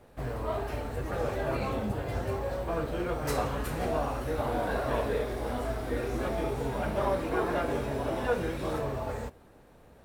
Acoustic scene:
cafe